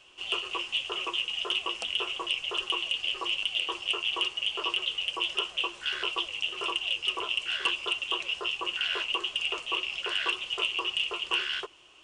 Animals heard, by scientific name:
Boana faber, Elachistocleis bicolor, Physalaemus cuvieri, Scinax perereca, Sphaenorhynchus surdus